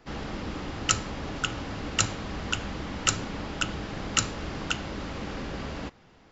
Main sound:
valve